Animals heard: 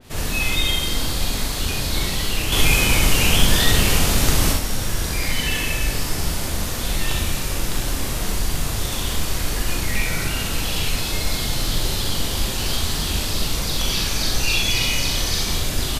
Black-throated Green Warbler, Ovenbird, Red-eyed Vireo, Rose-breasted Grosbeak, Wood Thrush